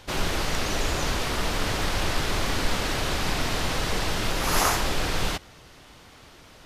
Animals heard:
American Redstart